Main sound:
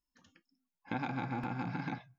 laughter